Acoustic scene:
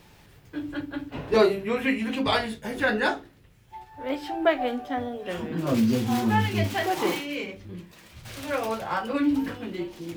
elevator